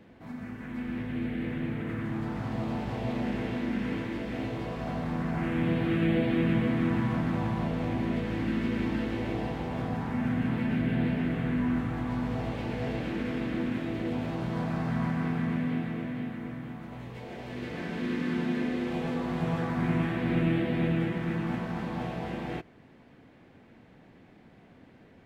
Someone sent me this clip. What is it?
Smooth Strings
Strings and synth, a smooth, bright, full sound, good for background or use as a loop in your composition. This was actually made from the same midi's that I used for Drum Rhythms, recorded at my keyboard and processed through the virtual synth in the daw.
dreamy, background, enigmatic, improvised, uplifting, airy, orchestral, futuristic, movie, vibrant, pad, experimental, instrumental, atmospheric, atmosphere, spacey, synth, ethereal, light, bright, strings, synthesizer, music, ambience, cinematic, warm, film